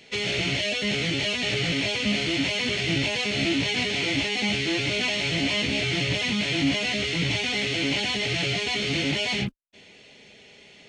REV LOOPS METAL GUITAR 4
rythum guitar loops heave groove loops